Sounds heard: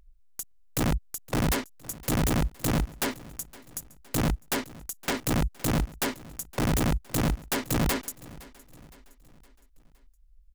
drum kit, percussion, musical instrument, music